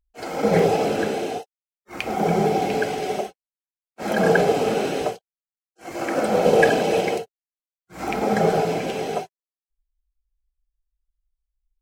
coffeemaker breathing
Raw recording of weird "breathing" sounds made by my coffeemaker.
mic: Rode NTG3
recorder: Roland R26